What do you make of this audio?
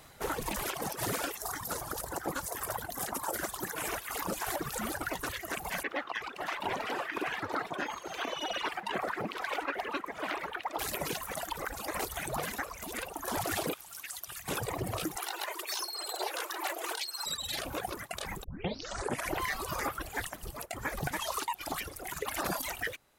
Seagulls, Ducks and Carp Fish Feeding Frenzy - Lake Mead, Nevada USA
This is the sound of seagulls, ducks and other water birds competing with gigantic carp fish, and each other, for food on Lake Mead. It starts mellow and and grows into a full-blown frenzy with lots of calling, quacking, chirping, splashing, thrashing and slurping (from the fish).
The Hoover Dam isn't far from this lake, so tourist helicopters occasionally pass by. I hope you all like it.
thrash, field-recording